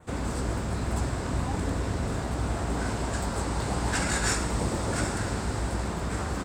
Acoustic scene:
street